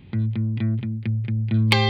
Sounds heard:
electric guitar, guitar, plucked string instrument, musical instrument, music